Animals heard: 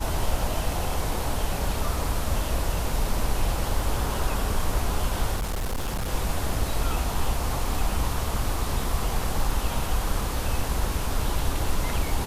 American Robin, Red-eyed Vireo